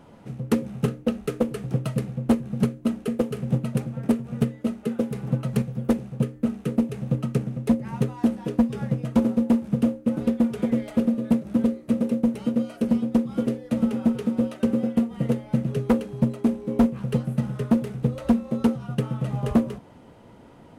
Garifuna Drummers 3
Garifuna Drumming 3, Placencia, Belize
hungu-hungu, Chumba, field-recording, Punta, African, Paranda, Cross-rhythm, Segunda, sisera, loop, Caribbean, drumming, beat, indigenous, tribal, conga, primero, drum, polyrhythm, rhythm, trance, music, Belize, djembe, Garifuna, rhythmic, drums, dance, syncopation, percussion